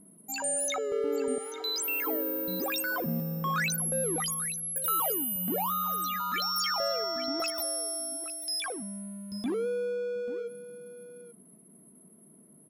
Also i'd like to see the project you're making.
Electro, FX, SunVox, Techno